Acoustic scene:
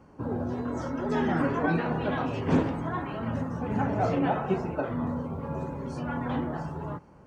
cafe